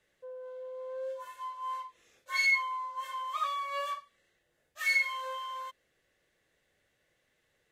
Japan Asian Flute Friend-Improv Small Room
My friend performing some beautiful sounds with an Asian (I believe) flute, have to ask her which flute exactly. You'll hear wind noise, tones and overblowing.
Recorded with Zoom H2n MS-Stereo.
east, ritual, instrument, improvisation, harmonics, buddhist, Japan, meditation, improvised, jam, Asian, flute, ritualistic, Japanese, eastern, ancient, ethno, traditional, extended-technique, spiritual, overtones, music, folklore, woodwind, improv, zen, asia, bamboo